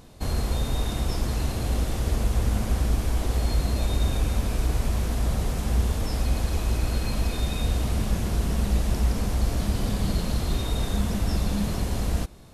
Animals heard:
Black-capped Chickadee